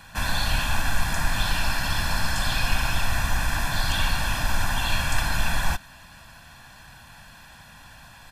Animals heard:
Eastern Chipmunk, Pine Warbler, Red-eyed Vireo